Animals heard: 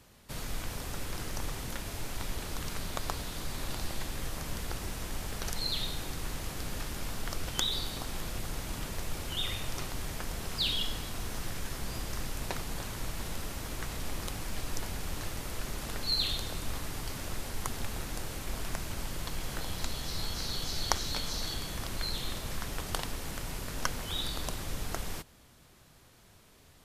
Black-throated Green Warbler, Blue-headed Vireo, Ovenbird